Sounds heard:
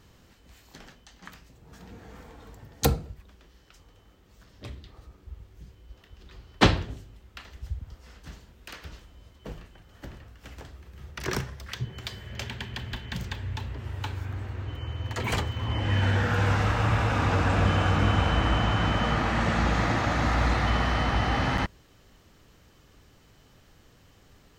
door open close, footsteps, wardrobe drawer open close, window open close